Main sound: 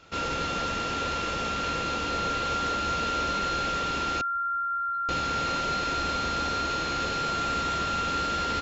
pump